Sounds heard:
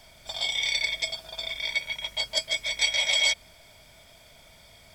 coin (dropping), domestic sounds and home sounds